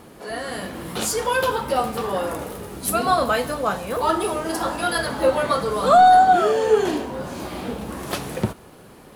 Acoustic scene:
cafe